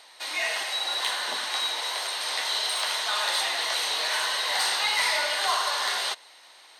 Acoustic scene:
subway station